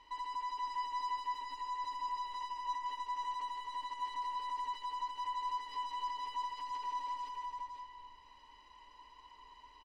violin tremolo B4
tremolo, violin